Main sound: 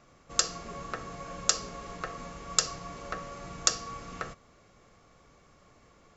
valve